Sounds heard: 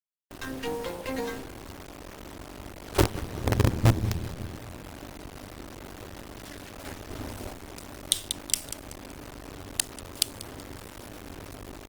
phone ringing, wardrobe drawer open close